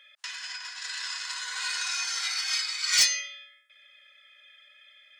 metal scrape03
Metal, Sharp, Sword